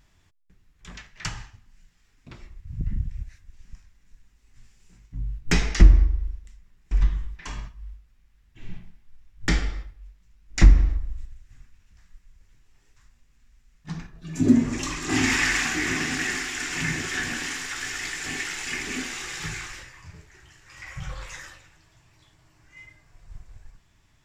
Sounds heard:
door open close, toilet flushing